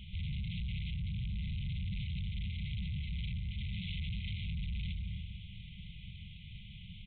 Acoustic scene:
residential area